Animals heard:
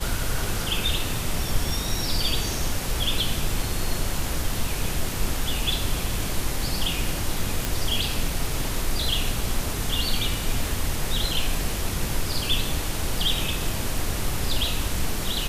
Black-throated Green Warbler, Eastern Wood pewee, Red-eyed Vireo